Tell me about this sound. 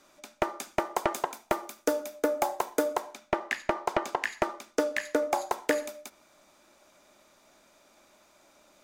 Drum n Bass Hi-Hat Conga Loop
Hi-hats and Conga's looping for your drum n bass. Made in Reason.
amen, bongo, congas, drum, drum-n-bass, jungle